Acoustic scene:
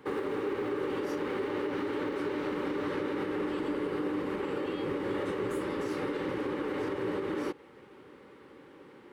subway